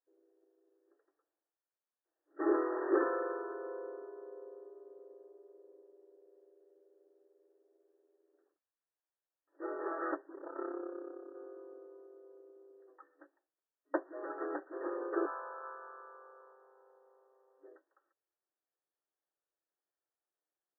Nylon guitar - spanish pattern - E major
Spanish musical motif with classical guitar (nylon strings)
chord, spanish, guitar, classical, string, acoustic, music, major, nylon, e, f